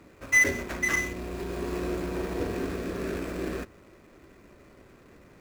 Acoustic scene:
kitchen